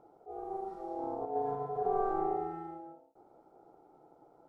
Giant breathing 3
One in the series of short clips for Sonokids omni pad project. It is a recording of Sea organ in Zadar, spliced into 27 short sounds. A real giant (the Adriatic sea) breathing and singing.
breathing, field-recording, giant, sea-organ, sonokids-omni